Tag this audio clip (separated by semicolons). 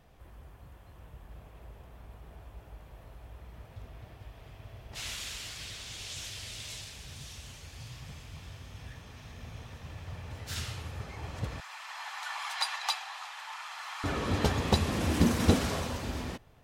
DPA-4017; train